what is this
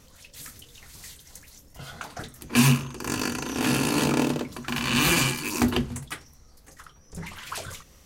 a full shower with nice quality
shower, water